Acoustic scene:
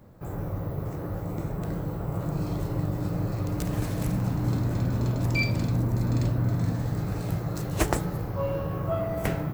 elevator